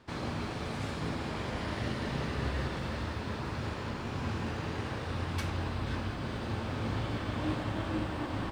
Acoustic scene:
residential area